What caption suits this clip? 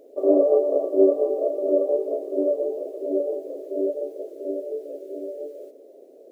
density 5 together
synth loop creation.
8-bit, awesome, cheerful, echo, encouraging, energetic, free, game, gaming, jelly, lift, loop, melody, modern, music, part, promising, quirky, ramp, retro, sample, synth, video